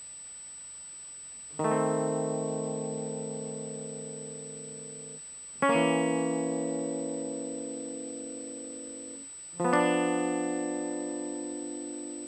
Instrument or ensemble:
electric guitar